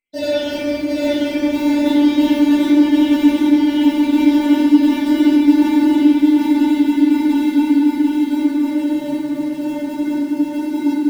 Dist sng D 4th str 12th frt Hrm
D (4th) string, 12th fret harmonic.
single, distorted, strings, guitar, distortion, single-notes, guitar-notes, distorted-guitar